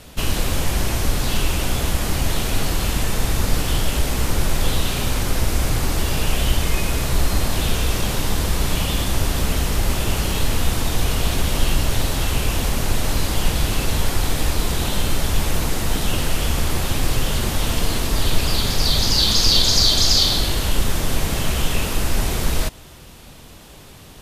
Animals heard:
Ovenbird, Red-eyed Vireo